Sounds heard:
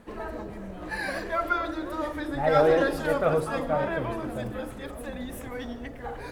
laughter, human voice